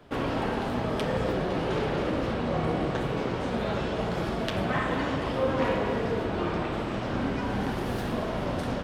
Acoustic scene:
crowded indoor